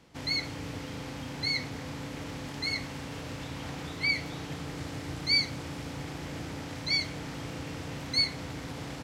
ornate hawk eagle
Calls from an Ornate Hawk-eagle. Some hum in the background, not from the recorder. Recorded with a Zoom H2.